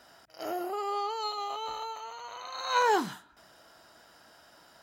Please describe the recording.
build up then release 2
An older midwestern woman voices herself gathering energy before releasing a powerful energy ball attack (this was for a video game).
recorded with ICD UX560
Recorded with ICD UX560, possibly while using a deadcat.
acting, american, build-up, english, exertion, female, game, grunt, pain, power, power-up, video-game, vocal, voice, voice-act, voice-acting, woman